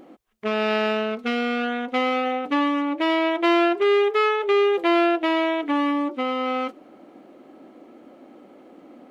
Sax Tenor - A minor - scale-bad-rithm-staccato-minor-harmonic
Part of the Good-sounds dataset of monophonic instrumental sounds.
instrument::sax_tenor
note::A
good-sounds-id::6231
mode::harmonic minor
Intentionally played as an example of scale-bad-rithm-staccato-minor-harmonic